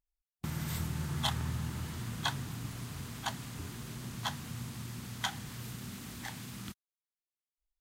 Sonido de reloj